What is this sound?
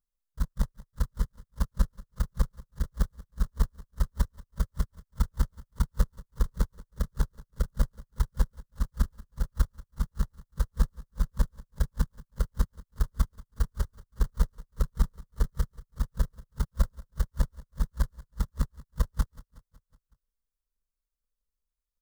heartbeat-100bpm
A synthesised heartbeat created using MATLAB.